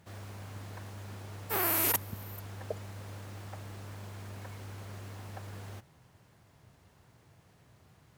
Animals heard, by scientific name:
Poecilimon sanctipauli